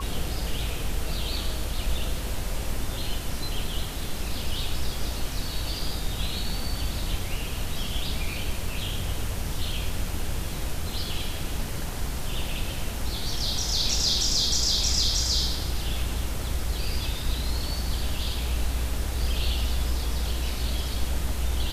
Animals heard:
Eastern Wood pewee, Ovenbird, Red-eyed Vireo, Scarlet Tanager